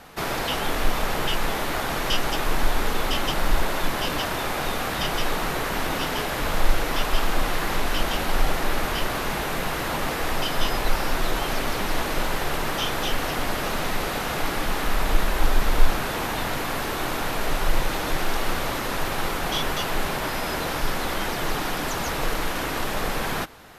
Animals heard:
American Pipit, White-crowned Sparrow